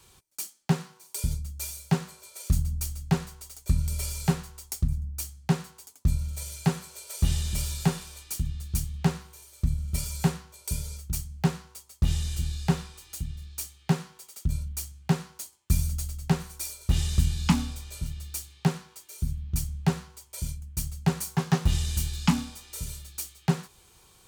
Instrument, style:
drum kit, rock